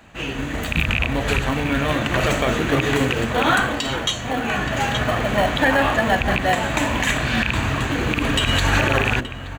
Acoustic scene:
restaurant